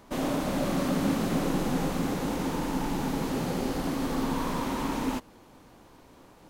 Sound created for the Earth+Wind+Fire+Water contest
Generated with Crystal vsti and Reaktor "Space drone"
basically 3 noise waveforms layered with a bandpass filter
Delayed, panned, reverberated
it simulates enough realistically a windy outdoor atmosphere